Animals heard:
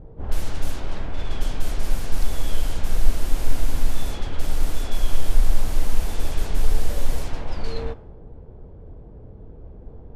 Black-throated Blue Warbler, Blue Jay